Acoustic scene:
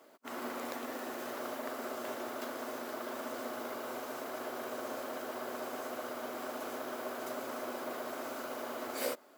bus